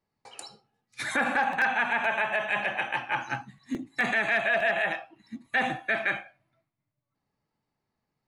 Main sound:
laughter